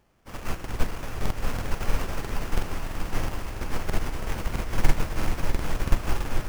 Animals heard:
Red-eyed Vireo